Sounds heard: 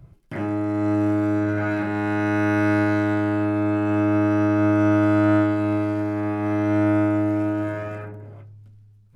bowed string instrument, musical instrument, music